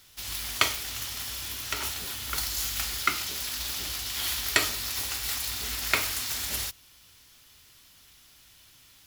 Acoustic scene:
kitchen